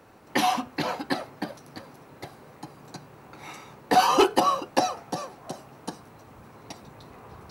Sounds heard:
cough, respiratory sounds